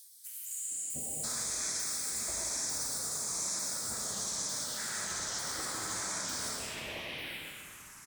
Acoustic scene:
restroom